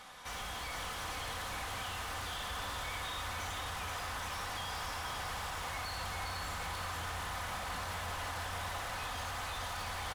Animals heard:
Gray Catbird